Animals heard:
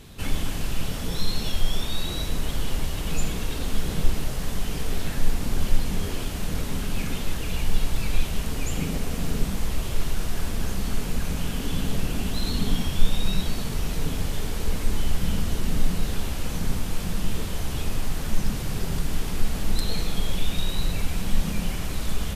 American Crow, American Robin, Black-throated Green Warbler, Eastern Wood pewee, White-breasted Nuthatch